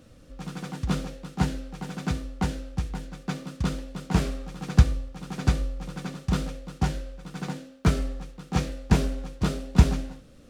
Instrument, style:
drum kit, jazz